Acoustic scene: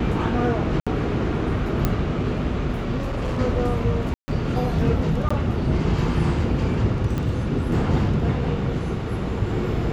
subway